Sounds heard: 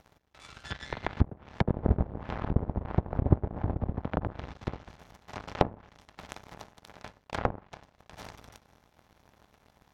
bell ringing, door open close, keychain